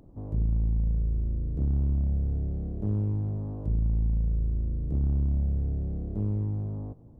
Bass loop for hip hop music